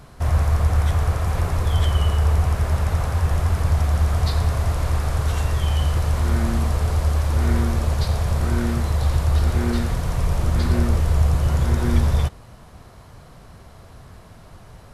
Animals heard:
Red-winged Blackbird